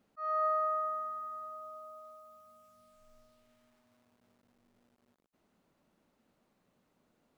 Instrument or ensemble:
dan tranh